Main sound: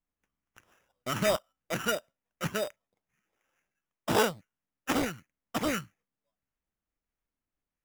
cough